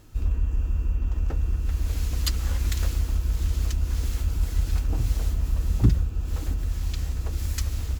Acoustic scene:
car